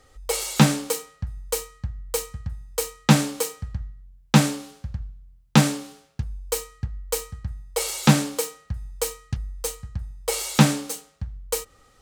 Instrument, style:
drum kit, funk